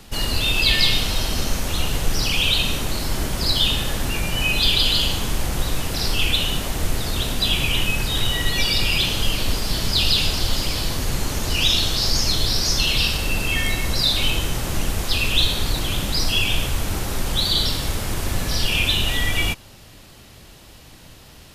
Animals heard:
Common Yellowthroat, Hermit Thrush, Ovenbird, Red-eyed Vireo, Wood Thrush